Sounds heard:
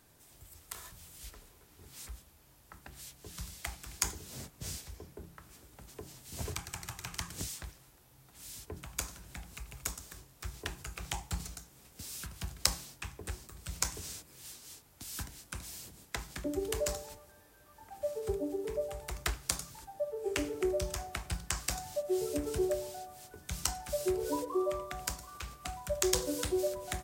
keyboard typing, phone ringing